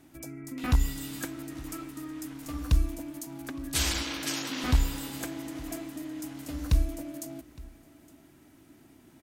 beat combio 8
guitar, explosion sound and beat sampled by Logic
120-bpm, beat